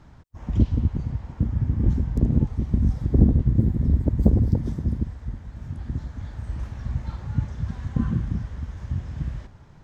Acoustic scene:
residential area